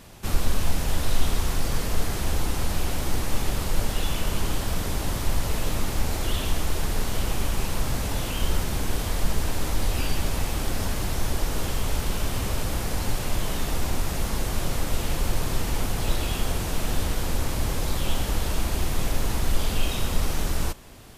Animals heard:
Red-eyed Vireo